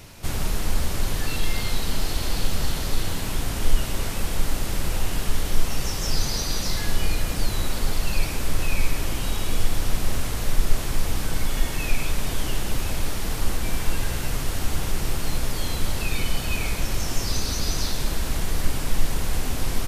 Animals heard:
Black-throated Blue Warbler, Chestnut-sided Warbler, Ovenbird, Tufted Titmouse, Wood Thrush